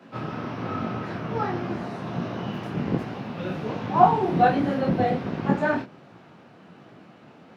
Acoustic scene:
residential area